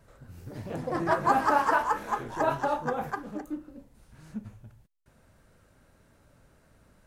Small group of people laughing 1
Small group of people chuckling.
Recorded with zoom h4n.
chuckle, female, group, human, laugh, laughing, laughs, male, people